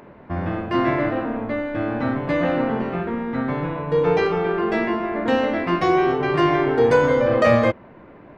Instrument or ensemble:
solo piano